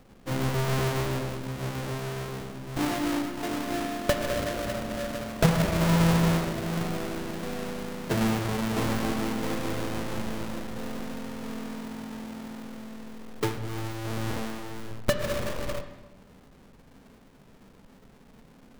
Ambient electronic loop 001
Syths:Ableton live,Massive,Kontakt.